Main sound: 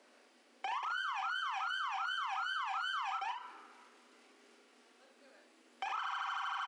siren